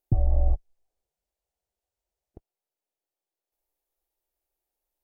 Viral Granualized BD 02
Abstract, Noise, Industrial
bass, drum